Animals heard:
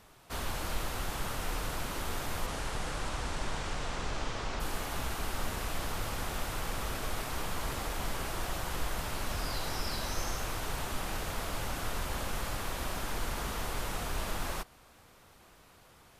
Black-throated Blue Warbler